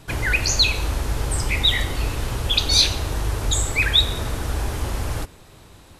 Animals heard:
Gray Catbird